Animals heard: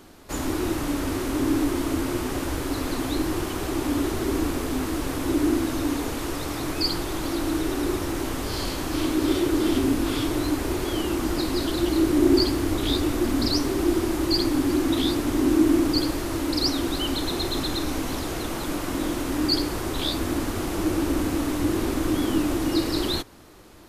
Dusky Flycatcher, Fox Sparrow, Green-tailed Towhee, Mountain Chickadee, Steller's Jay